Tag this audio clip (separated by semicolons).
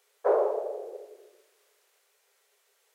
bass; drum; kick